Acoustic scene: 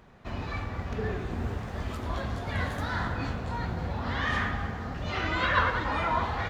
residential area